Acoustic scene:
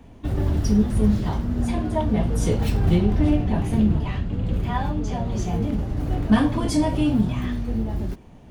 bus